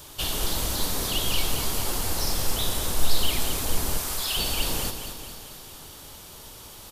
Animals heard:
Ovenbird, Red-eyed Vireo